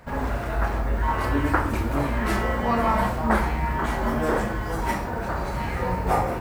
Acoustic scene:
cafe